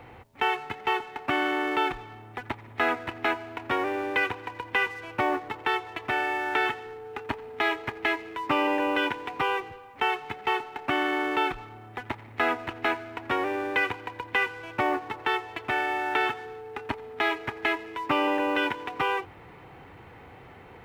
D, E and G
guita, guitar, guitar-chords, rhythm-guitar